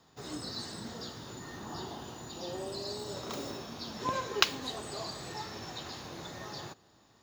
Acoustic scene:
residential area